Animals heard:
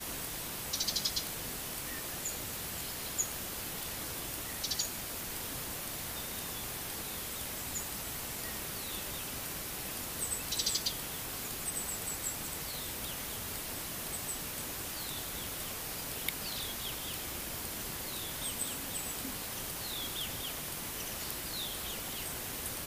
Beautiful Sunbird, Mouse-colored Penduline-Tit